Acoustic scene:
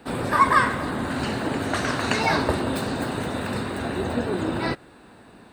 park